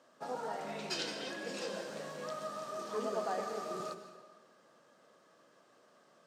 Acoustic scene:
restaurant